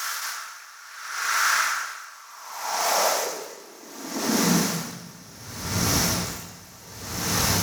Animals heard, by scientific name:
Magicicada tredecassini